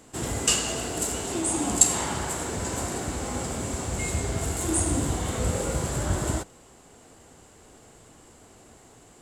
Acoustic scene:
subway station